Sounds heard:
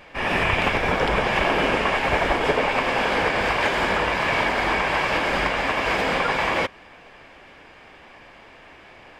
train, rail transport, vehicle